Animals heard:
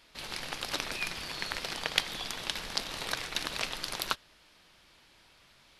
Apapane